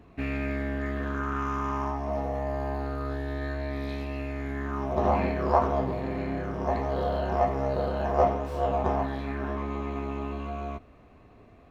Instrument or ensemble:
didgeridoo